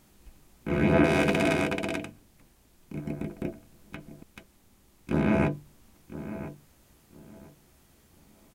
Recorded with my Sony MZ-N707 MD and Sony ECM-MS907 Mic. I created these sounds by rubbing my dry finger across some old painted wood, resulting in a sort of creaky wood type sound. The mic was also rather close to the sound source.
sfx, creak, wood